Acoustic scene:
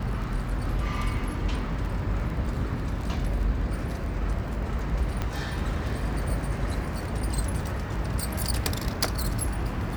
street